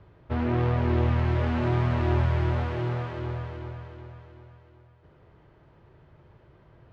BflatEflat-PulseLongADSR
Pulse made on Roland Juno-60 Synthesizer